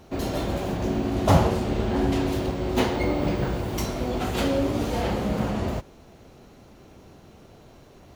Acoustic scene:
cafe